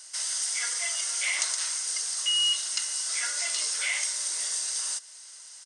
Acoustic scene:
restaurant